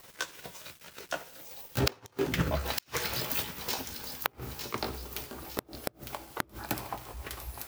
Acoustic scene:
kitchen